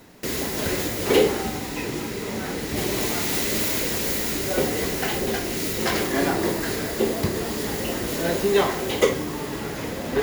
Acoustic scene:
restaurant